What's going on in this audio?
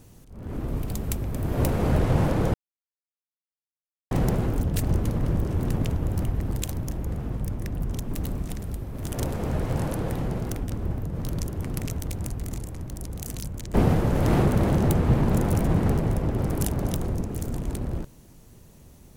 big fire1
fire, flame, flames, fireplace, burn, burning, horror